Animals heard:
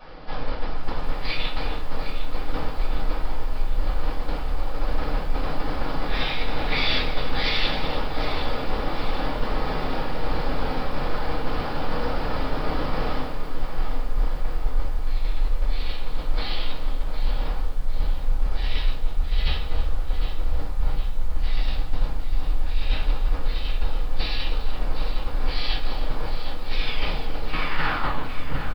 Steller's Jay